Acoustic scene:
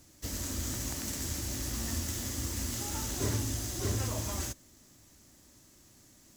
restaurant